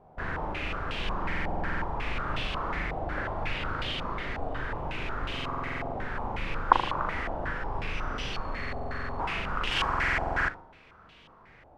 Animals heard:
Black-throated Green Warbler, Ovenbird, Red-eyed Vireo